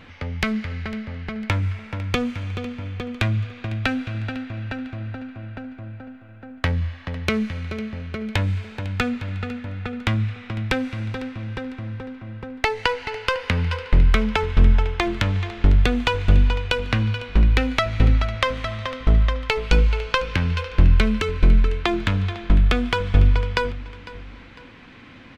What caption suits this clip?
chill tune for a game
Simple, a bit melancholic slow tune, could work well for building or game main menu stuff.